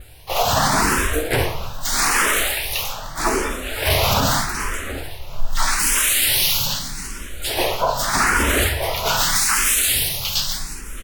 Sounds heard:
bathtub (filling or washing), domestic sounds and home sounds